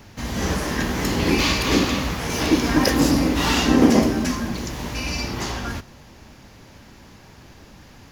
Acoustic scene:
restaurant